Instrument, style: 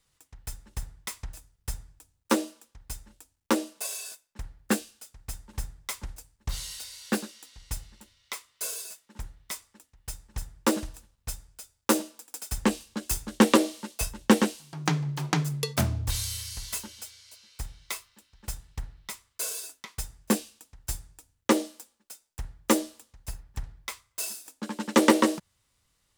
drum kit, funk